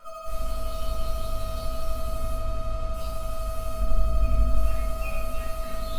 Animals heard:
Hawaii Amakihi, House Finch, Red-billed Leiothrix